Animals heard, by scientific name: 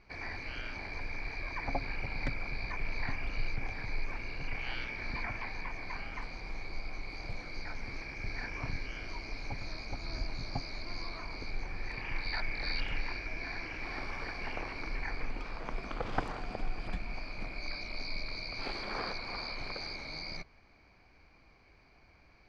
Eumodicogryllus bordigalensis